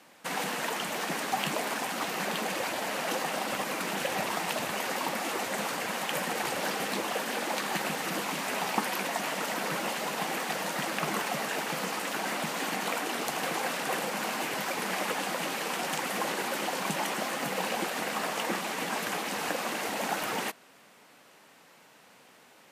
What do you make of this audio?
iPhone recorded. A beautiful stream in a red rock canyon in the Canaan Mountain Wilderness of Southern Utah.